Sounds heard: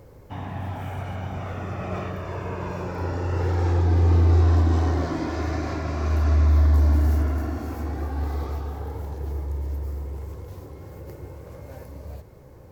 fixed-wing aircraft and airplane, aircraft, vehicle